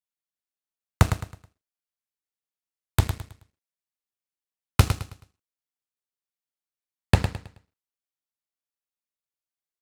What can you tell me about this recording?
ball bouncing on tiled floor
ball, bouncing